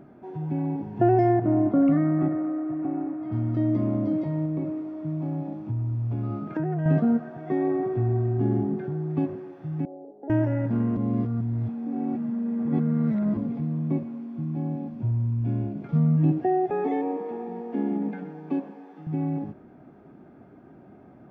Jazzy Vibes #78 - Jazz Guitar Medley
Acoustic, Acoustic-Guitar, Background, Chill, Clean, Cool, Electric, Electric-Guitar, Guitar, Instrumental, Jam, Jazz, Jazz-Band, Jazz-Guitar, Jazzy, Lead-Guitar, Mellow, Melody, Mood, Music, Relax, Rhythm-Guitar, Smooth, Solo, Soundtrack